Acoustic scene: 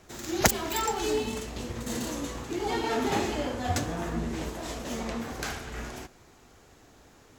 crowded indoor